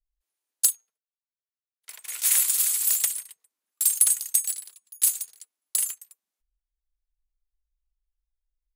bullet cases
Lots of bullet shells
bullet, case, gun, shell, weapon